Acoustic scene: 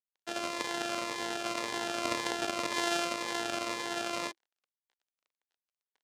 residential area